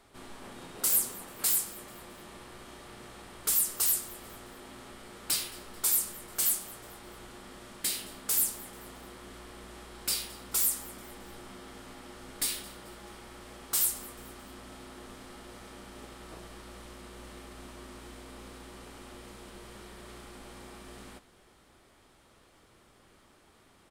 MOVIE THEATER BEHIND CONCESSION 01
A roomtone of behind the concession stand near the CO2 tanks for the soda machines. Recorded with a Tascam DR-40
ambience, theater, concession, roomtone, movie